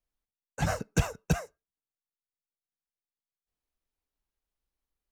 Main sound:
cough